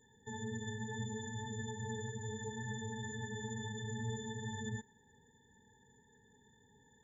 independent pink noise ringa
Independent channel stereo pink noise created with Cool Edit 96. FFT filter effect applied leaving only 220k, 440k, etc.
filter, noise, pink, stereo